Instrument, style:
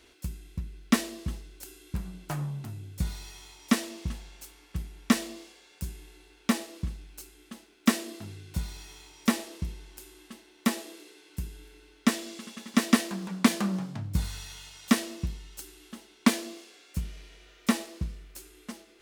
drum kit, rock